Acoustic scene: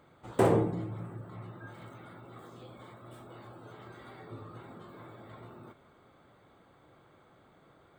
elevator